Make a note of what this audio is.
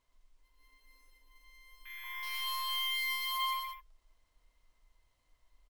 Violin - C6 - bad-dynamics
Part of the Good-sounds dataset of monophonic instrumental sounds.
instrument::violin
note::C
octave::6
midi note::72
good-sounds-id::3780
Intentionally played as an example of bad-dynamics
C6, good-sounds, multisample, neumann-U87, single-note, violin